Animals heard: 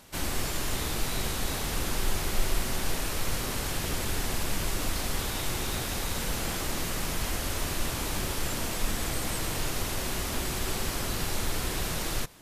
Golden-crowned Kinglet, Mountain Chickadee